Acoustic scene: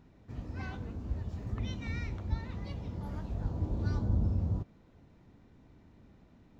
residential area